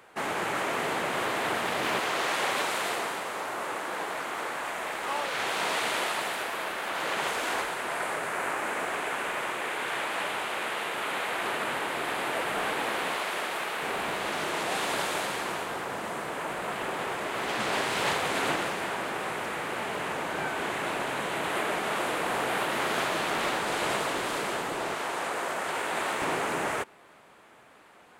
Recorded whilst sitting on Porthcurno Beach, Cornwall, England on a sunny but windy August afternoon. The tide was in and the waves were moderate, although they sound bigger on the recording. You can hear waves on the sand, rolling surf, kids playing and screaming and some seagulls. One of a series recorded at different positions on the beach, some very close to the water.
Cornwall, field-recording, ambience, nature, England, waves, soundscape, sea, beach, children-playing, atmosphere